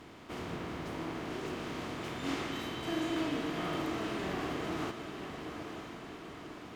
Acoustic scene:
subway station